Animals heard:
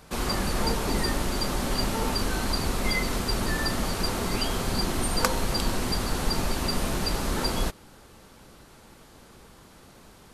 Yellow-backed Oriole